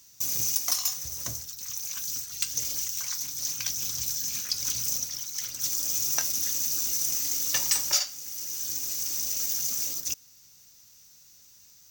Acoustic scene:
kitchen